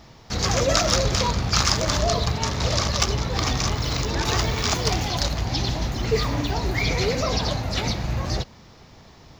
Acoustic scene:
park